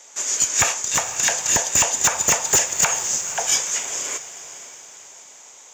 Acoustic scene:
kitchen